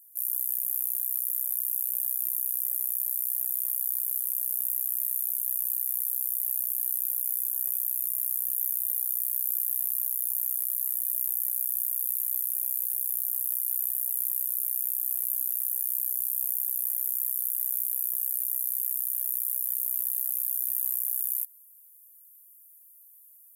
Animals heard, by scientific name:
Gampsocleis glabra